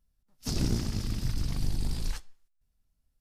balloon deflate
A balloon deflating, recorded with a Rode microphone.